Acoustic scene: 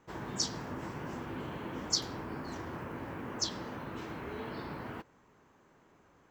residential area